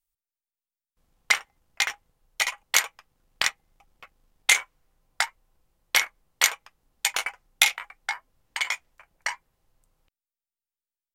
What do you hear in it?
Ceramic mugs being clinked together. Useful for those moments of "cheers!" Also probably useful for general mug handling noises if someone is carrying multiple empty mugs with one hand.
cheers, clink, mug, mugs